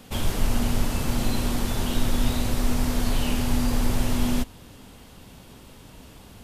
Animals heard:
Black-throated Green Warbler, Red-eyed Vireo